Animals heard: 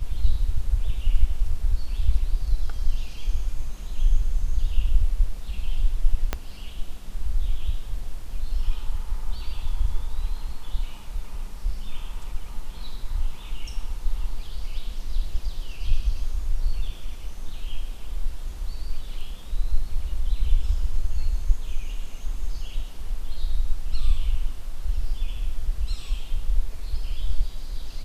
Black-and-white Warbler, Eastern Wood pewee, Ovenbird, Red-eyed Vireo, Yellow-bellied Sapsucker